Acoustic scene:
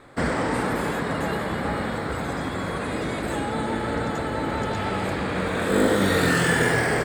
street